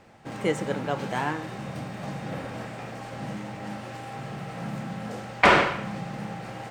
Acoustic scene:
cafe